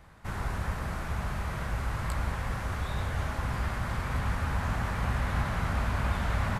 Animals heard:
Eastern Towhee